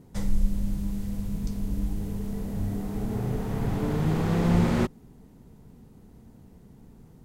Bathroom Fan Ventilator
Fan / Ventilator in a bathroom;
turned on - running - turned off;
recorded in stereo (ORTF)
bathroom, fan